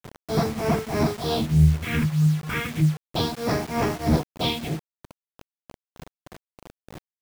Electric guitar, high gain, heavy chugging type of riffs and some random riffing
thrash, rock, chug, heavy, palm, electric, overdrive, guitar, distortion, metal